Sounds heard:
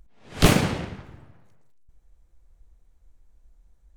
boom, explosion